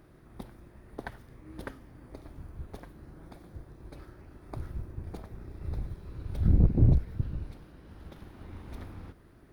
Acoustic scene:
residential area